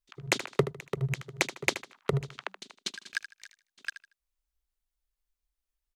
Glitchy Beats and Hits at 110bpm.
Processing:
Black Box HG-2
BX_Console SSL 4000E
Kramer Master Tape
Ozone 9
Gullfoss
110, 110bpm, ambient, bass-drum, Beats, circuit-bend, dark, DnB, drum-and-bass, drum-machine, drums, electro, electronic, glitch, glitchy, hit, lo-fi, percussion, snare-drum